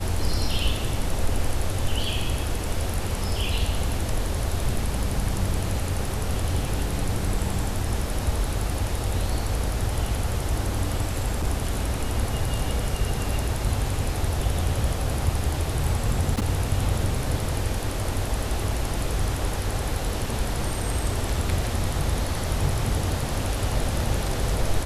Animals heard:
Red-eyed Vireo, Song Sparrow, unidentified bird